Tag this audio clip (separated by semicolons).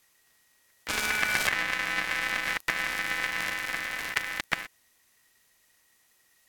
mic; coil; emf